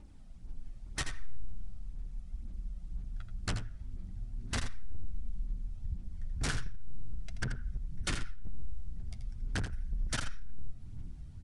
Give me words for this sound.
Turning a wall light switch on and off repeatedly
button, click, flip, lamp, light, light-switch, press, push, switch, switched, switches, switching, toggle, turn-off, turn-on